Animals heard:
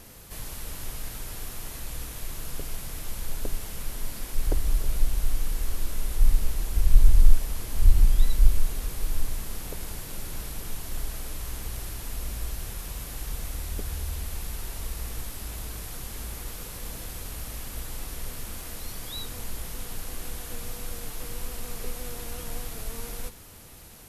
Hawaii Amakihi